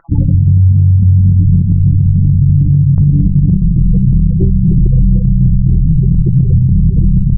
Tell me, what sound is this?
relaxation music #34
Relaxation Music for multiple purposes created by using a synthesizer and recorded with Magix studio.
voices, relaxation, meditative